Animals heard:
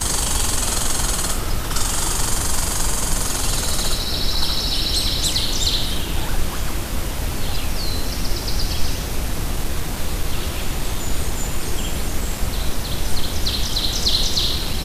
Black-throated Blue Warbler, Blackburnian Warbler, Ovenbird, Pine Warbler, Red Squirrel, Red-eyed Vireo